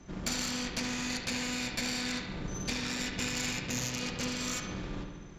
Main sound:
slide rail